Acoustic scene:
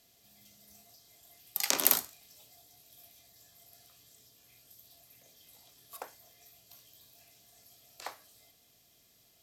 kitchen